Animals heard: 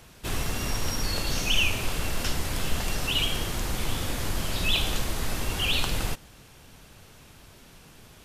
Black-throated Green Warbler, Red-breasted Nuthatch, Red-eyed Vireo